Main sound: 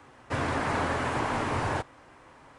truck